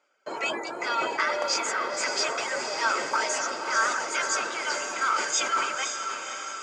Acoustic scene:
car